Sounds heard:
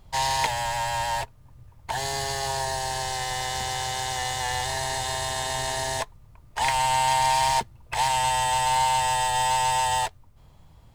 camera, mechanisms